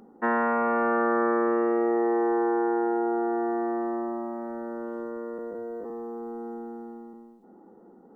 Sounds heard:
piano, keyboard (musical), musical instrument, music